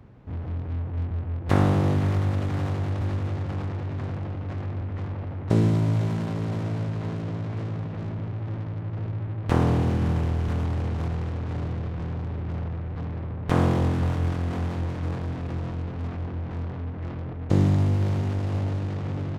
bass loop 8400102 120bpm
bass 120bpm loop